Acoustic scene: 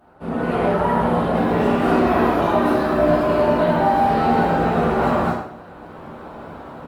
cafe